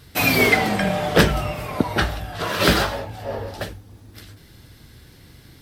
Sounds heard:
bell ringing, footsteps, vacuum cleaner